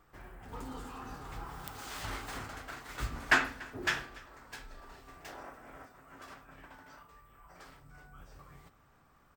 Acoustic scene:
elevator